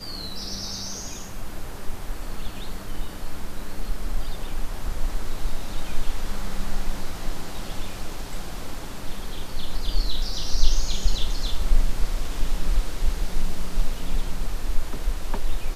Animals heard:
Black-throated Blue Warbler, Ovenbird, Red-eyed Vireo, Winter Wren